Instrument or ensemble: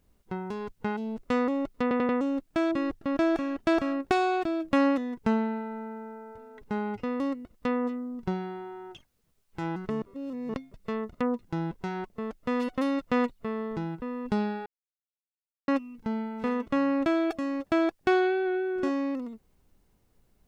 acoustic guitar